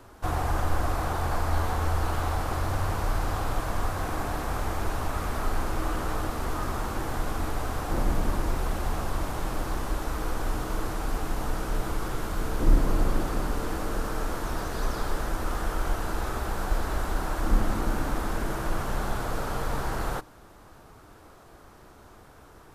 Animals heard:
Chestnut-sided Warbler